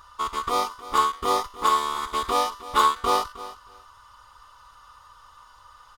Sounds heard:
harmonica, musical instrument, music